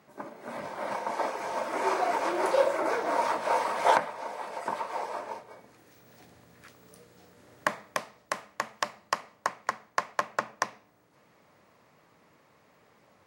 Sonic Postcard AMSP Aisha Edu
AusiasMarch, Barcelona, CityRings, SonicPostcard, Spain